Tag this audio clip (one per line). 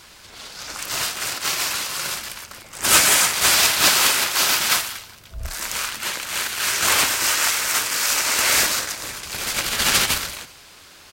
bag-sounds
crackling-sounds
crinkling-sounds
OWI
plastic-bag-crackling-sounds
plastic-bag-crinkling-sounds
plastic-sounds